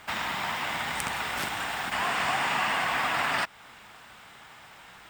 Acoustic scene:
street